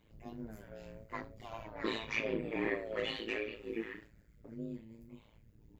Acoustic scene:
elevator